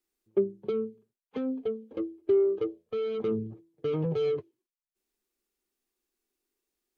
This is from a collection of my guitar riffs that I processed with a vinyl simulator.This was part of a loop library I composed for Acid but they were bought out by Sony-leaving the project on the shelf.